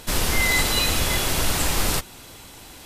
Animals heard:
Hermit Thrush